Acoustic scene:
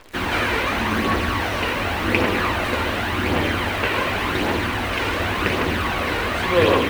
subway station